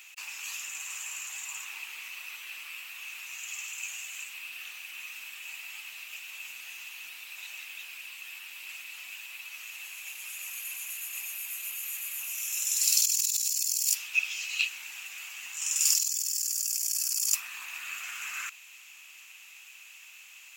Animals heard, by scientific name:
Chorthippus biguttulus